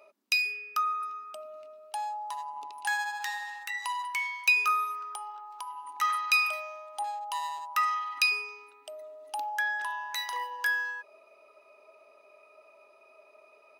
small MusicBox Swan Lake (Tchaikovsky)